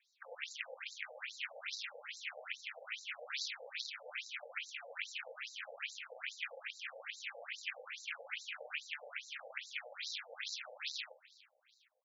110813-frying potatos
13.08.2011: fourteenth day of ethnographic research about truck drivers culture. Oure in Denmark. In front of fruit-processing plant. Frying potatos outside the truck. Sound of sizzling.
camping-stove, swoosh, sizzle, field-recording